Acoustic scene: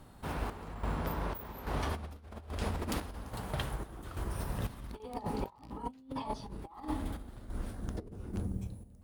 elevator